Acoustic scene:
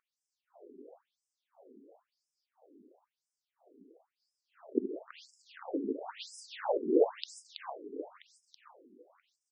elevator